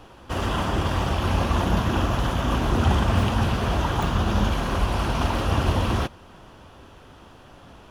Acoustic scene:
park